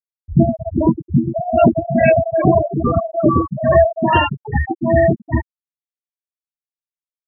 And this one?
protesta monsanto 04 - chile-bio
Varios cánticos en contra del gigante de las semillas transgénicas. Conversaciones, intrumentos de percusión,
aplausos, silbatos.
habla animadora y animador
aqui monsanto es chile-bio
fuera monsanto, fuera transnacionales
semilla si, monsanto no
no queremos que la muerte llegue a nuestra mesa
baquedano, batucada, cantos, chile, crowd, monsanto, park, parque, percusiones, plaza, protest, protesta, santiago, sing